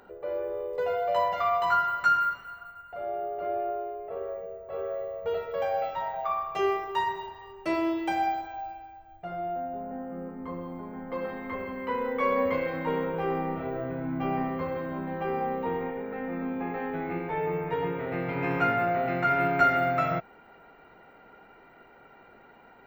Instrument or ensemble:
solo piano